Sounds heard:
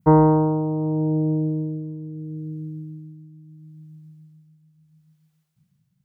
bowed string instrument, musical instrument, music